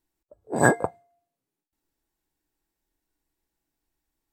20170101 Big Wine Bottle on Ceramic Floor 12
Big wine bottle on ceramic floor, recorded with Rode iXY.